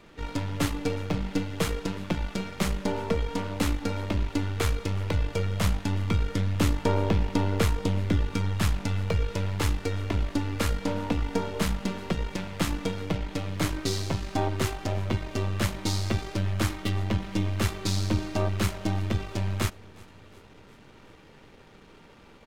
"sheltered " electronic loop.
Synths;Ableton live,Massive,Silenth1-
bass, beat, club, dance, drum, electronic, house, kick, loop, original, pad, sounds, soundtrack, synth, techno, track, trance